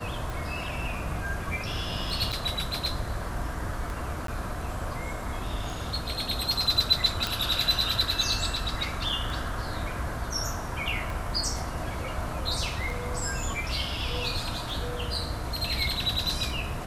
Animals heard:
Baltimore Oriole, Gray Catbird, Red-winged Blackbird